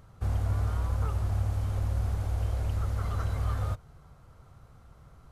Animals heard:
Canada Goose